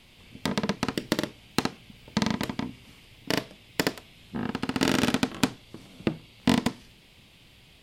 Foley of creaking floor boards, take 1.
I'd also love to hear/see what you make with it. Thank you for listening!